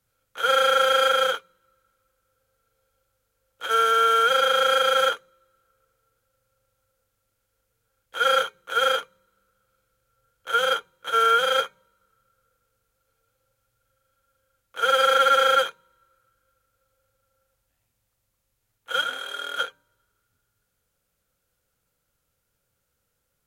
Ford Tudor Sedan A/2629, vm 1928. Auton torvi ulkona. Erilaisia. Vanha honk-honk-torvi. (34 hv, 3,28l/cm3).
Paikka/Place: Suomi / Finland / Pusula
Aika/Date: 22.10.1981